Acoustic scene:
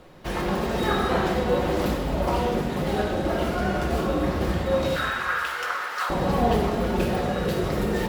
subway station